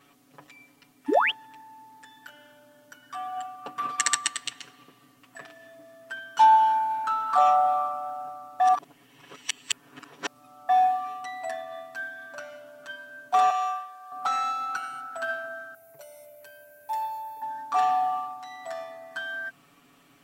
This is a recording of a 1960 windup fisher-price fake TV toy that played London bridges and row row your boat. I think I recorded it with a 1960 shure condenser mic. One of those old timey radio looking things.
childrens, song, kids, toy, windup